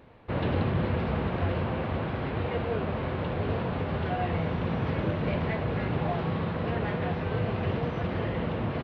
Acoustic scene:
bus